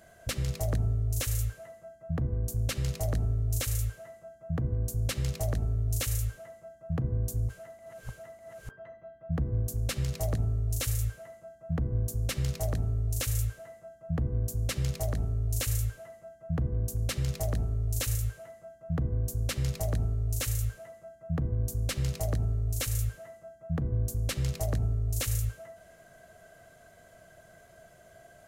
Groovy Hip-Hop / Glitch beat
glitch, hop, beat, hip, loop, video, groovy, piano, 100